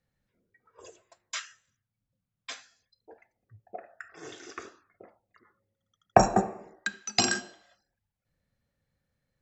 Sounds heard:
cutlery dishes